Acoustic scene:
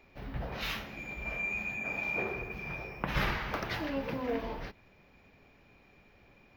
elevator